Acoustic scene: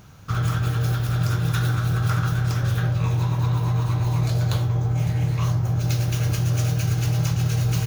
restroom